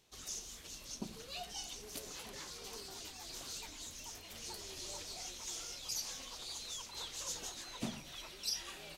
In Istanbul .Animal market
Recorded while walking thru.
people, soundscape, recording